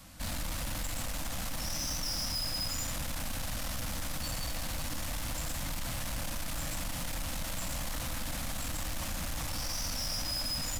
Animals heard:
Black-throated Green Warbler, Yellow-rumped Warbler